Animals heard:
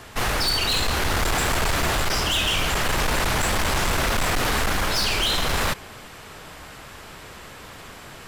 Red-eyed Vireo